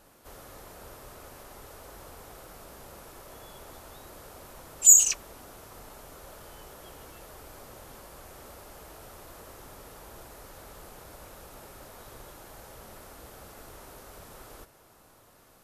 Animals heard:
American Robin, Hermit Thrush